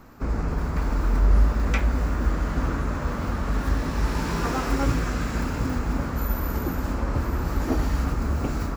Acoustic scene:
bus